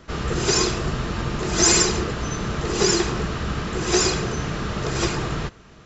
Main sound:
slide rail